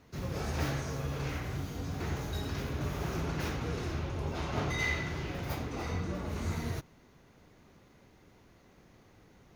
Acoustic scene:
restaurant